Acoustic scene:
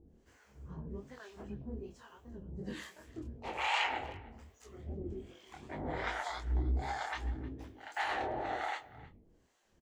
cafe